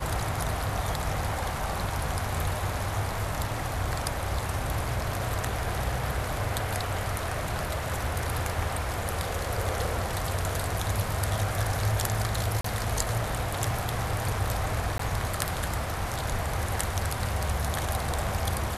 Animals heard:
Blue Jay